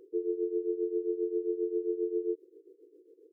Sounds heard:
telephone, alarm